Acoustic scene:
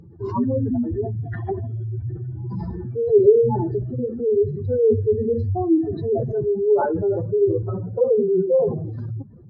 cafe